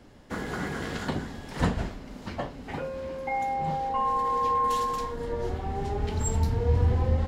Skytrain Acceleration FS
An electric transit train with a linear induction motor accelerating out of a station. Recorded from inside the train.
acceleration, electric, motor, transit-train